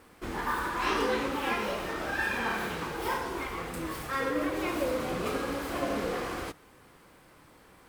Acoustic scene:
crowded indoor